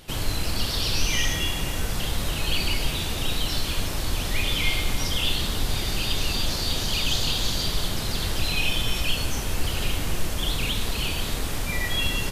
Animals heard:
Black-throated Blue Warbler, Black-throated Green Warbler, Eastern Wood pewee, Ovenbird, Red-eyed Vireo, Wood Thrush